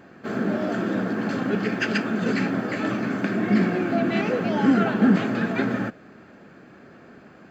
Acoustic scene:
residential area